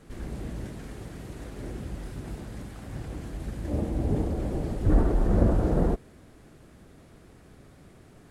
Rain & Thunder
Rain and thunder with some added rumbles to make the thunder more powerful.
storm, weather, thunderstorm